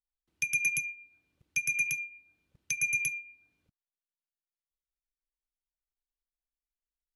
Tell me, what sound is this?
A ding ding sound